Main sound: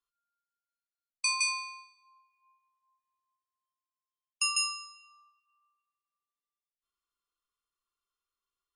bell